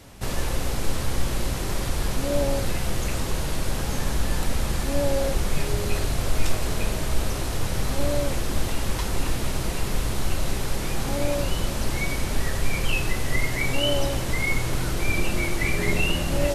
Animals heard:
Yellow-backed Oriole, unidentified bird